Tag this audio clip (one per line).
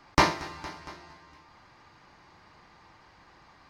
sound
effect
game